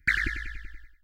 Retro, Underwater Shot
If you enjoyed the sound, please STAR, COMMENT, SPREAD THE WORD!🗣 It really helps!
attack, fire, firing, game, gun, retro, sea, shoot, shooting, shot, undersea, underwater, water, weapon